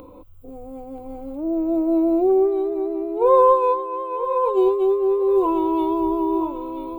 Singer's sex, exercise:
male, arpeggios